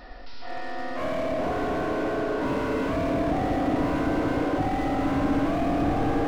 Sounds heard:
keyboard (musical), musical instrument, music